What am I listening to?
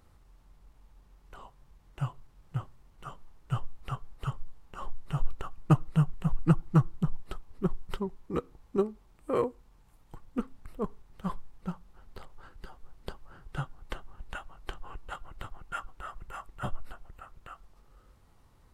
Some horror sounds I recorded.
Thanks very much. I hope you can make use of these :)
creepy, disturbing, ghost, ghostly, haunting, horror, panicked, scary